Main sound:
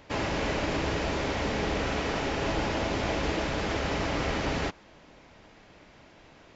fan